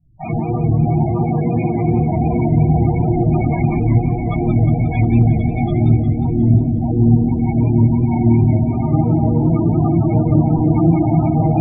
Electric guitar, high gain, heavy chugging type of riffs and some random riffing
thrash, rock, chug, heavy, palm, electric, overdrive, guitar, distortion, metal